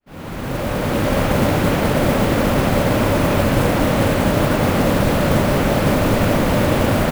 Ruby Beach on the Pacific Ocean, Olympic National Park, 20 August 2005, 7pm, 500ft from ocean on a path down to the shore.
beach, footsteps, ocean, pacific, shore, surf, windchimes